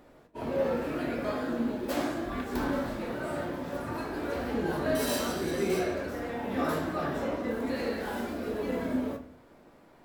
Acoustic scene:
crowded indoor